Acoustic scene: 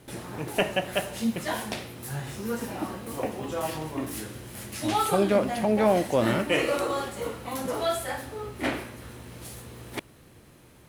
crowded indoor